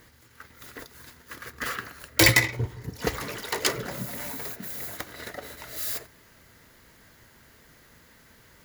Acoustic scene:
kitchen